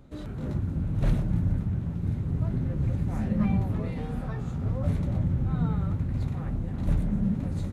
Paris Funicular, outside and inside.